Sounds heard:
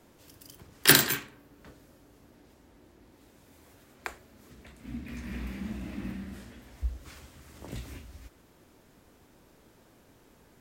keychain